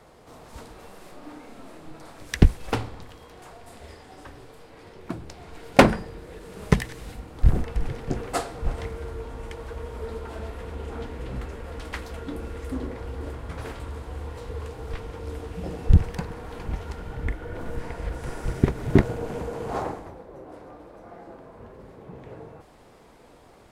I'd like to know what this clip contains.
Leningradsky railway station hall, echoes. Moscow
Station announcements, movement and distant chatter. People taking English in a Finnish accent. Mic passes X-ray machine. Recorded with Tascam DR-40.
announcement, chatter, departure, english, field-recording, finnish, leningradsky, moscow, railway-station, russia, train